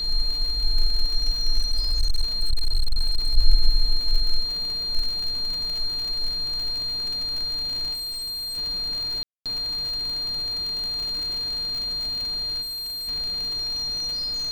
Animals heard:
Black-throated Green Warbler, Yellow-rumped Warbler